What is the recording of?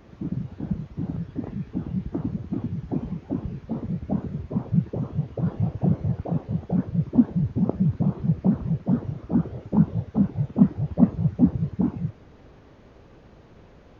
Baby Fetal Dobbler01
Baby fetal heart monitor I
Recorded on 7,5 months using dobbler baby fetal "microphone". Authentic sound, no processing done.
baby, dobbler, fetal, fetus, heart, heart-monitor